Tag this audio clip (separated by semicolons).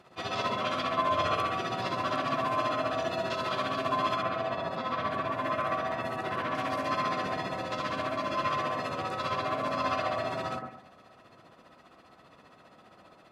church-bells; ambiance; city; field-recording; south-spain